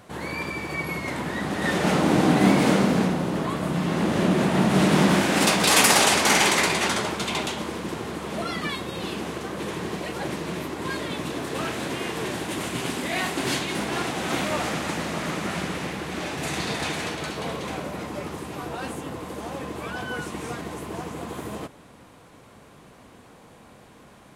Amusement park attraction ride
rides, attraction, park, amusement